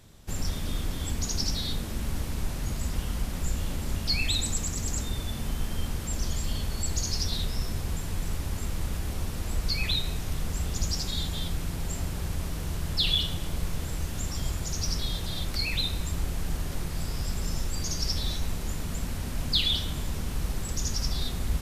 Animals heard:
Black-capped Chickadee, Black-throated Green Warbler, Blue-headed Vireo